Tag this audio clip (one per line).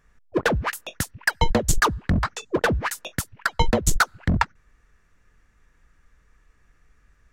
beat
bmp
110
loop
glitch
loopable
light
electronica